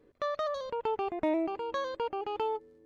guitar be-bop2
Improvised samples from home session..